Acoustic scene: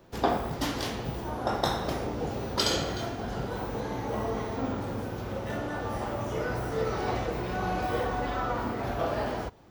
cafe